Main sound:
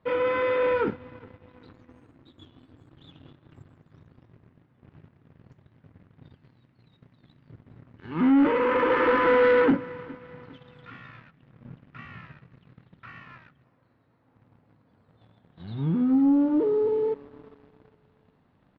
cow moo